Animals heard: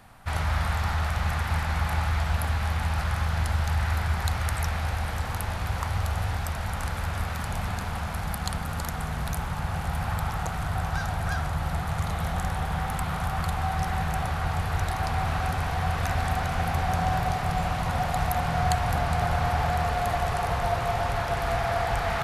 American Crow